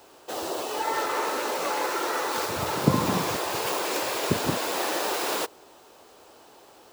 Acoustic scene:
residential area